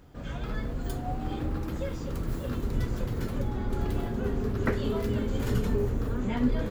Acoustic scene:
bus